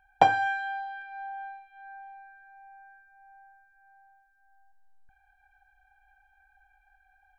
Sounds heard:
piano, keyboard (musical), musical instrument, music